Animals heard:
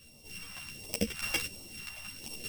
Apapane